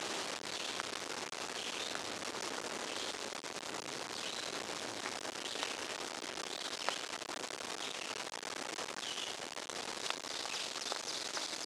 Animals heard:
Ovenbird, Red-eyed Vireo